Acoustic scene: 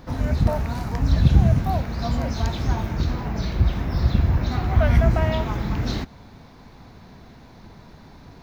park